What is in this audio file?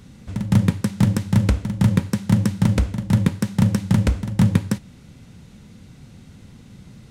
ethnic beat6
congas, ethnic drums, grooves